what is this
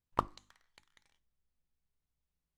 Removing a spray paint cap, take 3.